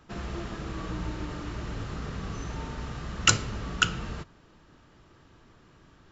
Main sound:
valve